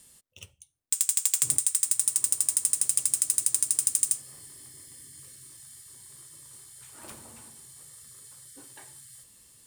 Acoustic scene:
kitchen